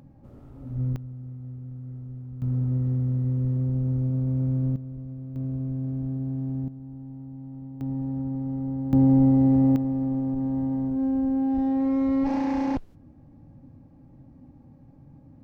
tone rises then distorts (more slowly).